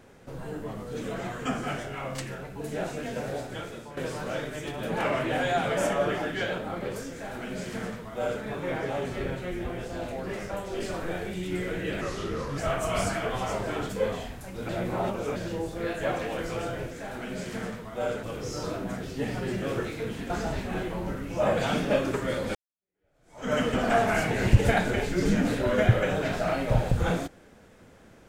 crowded-lecturehall
Lecture hall before a class. Recorded with a RØDE i-XY